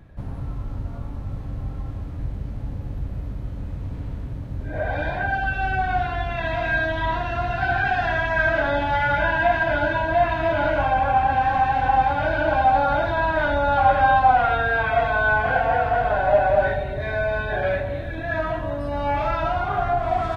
istanbul adhan
On the roof of a hotel in the Sultanahmet section of Istanbul, less than a kilometer from the Blue Mosque, the sound of the evening prayers echo from tinny loudspeakers throughout the city. The Blue Mosque is the loudest of the adhans, but you can hear others in the distance as well. Recorded on 26 June 2012 at 10.40pm in Istanbul, Turkey using a Zoom H4. High-pass filter.
Istanbul, mosque, city, ambience, adhan, azan, call, prayer, environment, Blue, muezzin, Muslim, Islam, Turkey